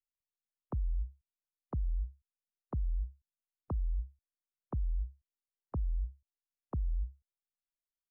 Deep Kick Solo-120.bpm
Tags: deep bass drum 120 120bpm loop beats rhythm
My Music
rhythm, 120bpm, deep, loop, 120, drum, beats, bass